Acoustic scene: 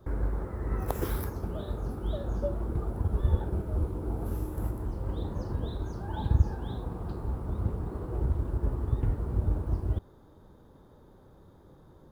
residential area